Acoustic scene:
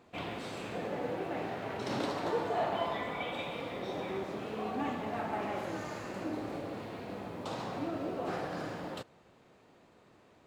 subway station